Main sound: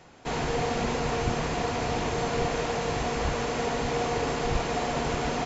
fan